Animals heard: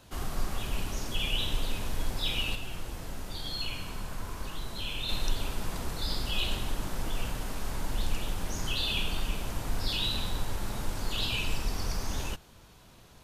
Black-capped Chickadee, Black-throated Blue Warbler, Blackburnian Warbler, Red-eyed Vireo